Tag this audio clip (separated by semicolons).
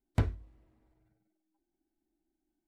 field-recording; smash; wood